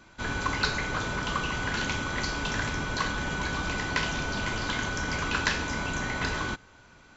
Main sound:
pump